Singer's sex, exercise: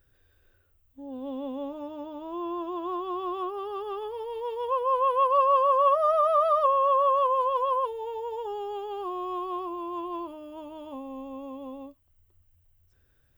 female, scales